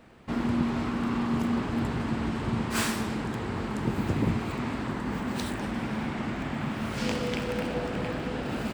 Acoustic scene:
street